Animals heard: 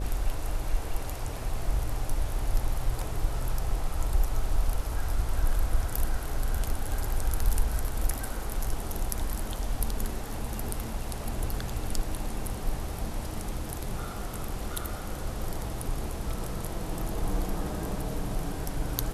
American Crow